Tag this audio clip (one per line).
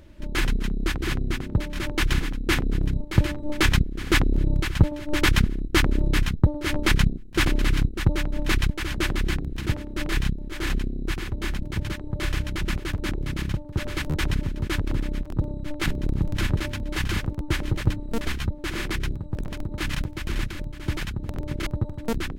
weird
noise
glitch